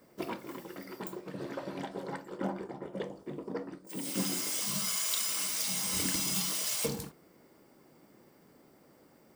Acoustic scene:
restroom